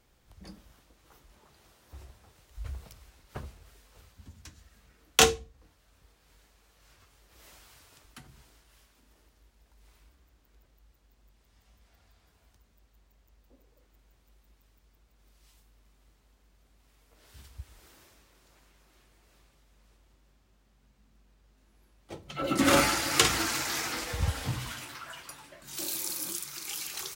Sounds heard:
footsteps, running water, toilet flushing